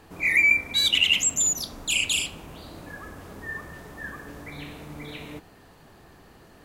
Bird singing close in city garden
Bird singing recorded on the balcony close to the singing bird. Some city sounds in the background.
loud, summer, urban, close, bird, sing, city, dogs